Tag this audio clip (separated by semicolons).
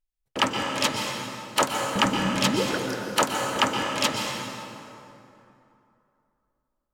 4bars; loopable; bubble; 150bpm; seamless-loop; simple; rhythm; door; loop; Continuum-4; door-handle; rhythmic; bubbling; Joana